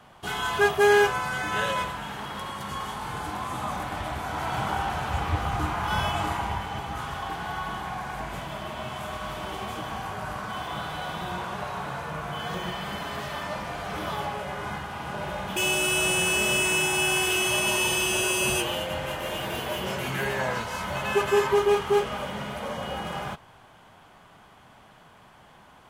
This is when 12am hit on New Years Eve in Hollywood, CA along the blvd. This is recorded from inside a vehicle as it rolled along for about a half mile.